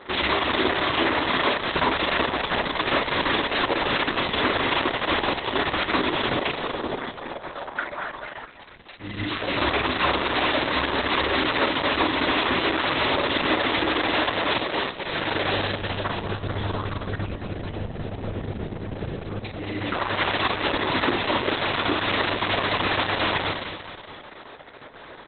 Clip of a washing machine doing its work, recorded with zoom h4n